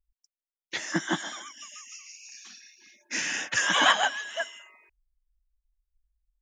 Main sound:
laughter